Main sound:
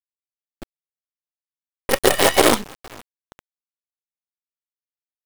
throat clearing